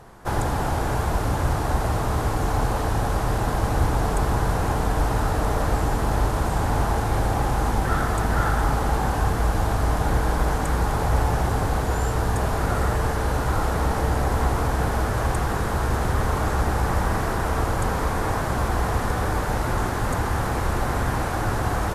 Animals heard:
American Crow